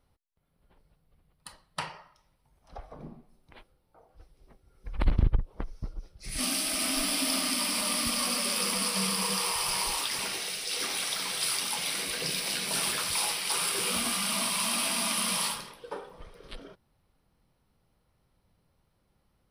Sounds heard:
door open close, light switch, running water